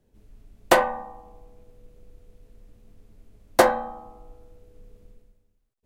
Metal sound 8 (cabinet)
A metal cabinet being flicked with a finger. Ouch.
foley, flicking, soundfx, sound, metalfx, Metal, metal-sound